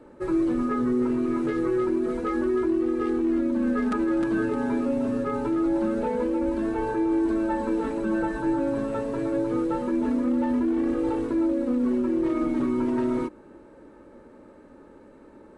A Piano rif played by me and edited by me. Played in C#m, it is a basic melody with no technical styles.
alteration, ambience, piano, cm